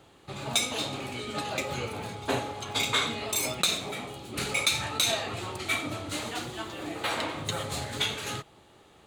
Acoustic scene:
restaurant